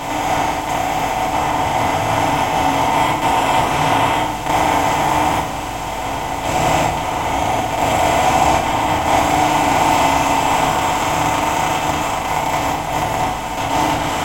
Zombie freak biting
Zombie, biting, freak